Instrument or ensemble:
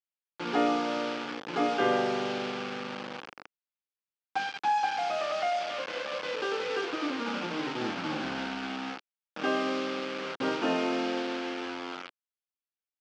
solo piano